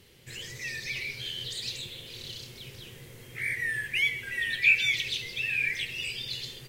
4am on 7th June 2015 in the small rural town of Charbury in the Cotswolds, UK.
At about 3 min 45 sec my neighbour's central heating clicks in for a minute.
An Aeroplane can be heard in the distance from 7 min 30 sec
Church Bells strike 4am at 8 min 26 sec.
Recorded with a stereo pair of AKG C1000s mics into a MOTU8 audio interface. No EQ or other processing.